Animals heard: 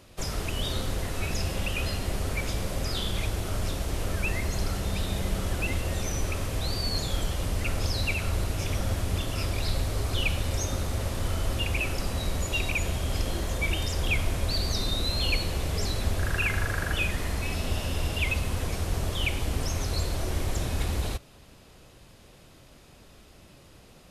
Eastern Wood-Pewee, Gray Catbird, unidentified bird